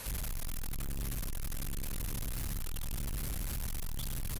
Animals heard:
House Finch